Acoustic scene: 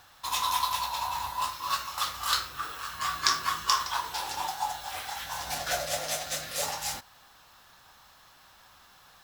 restroom